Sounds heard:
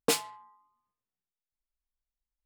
snare drum, drum, percussion, musical instrument, music